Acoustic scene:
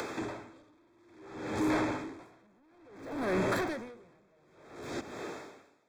subway station